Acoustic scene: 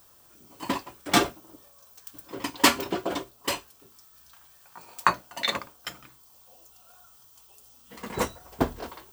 kitchen